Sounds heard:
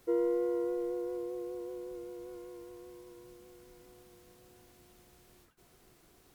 guitar, plucked string instrument, musical instrument, music